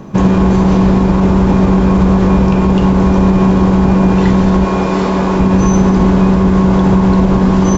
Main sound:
pump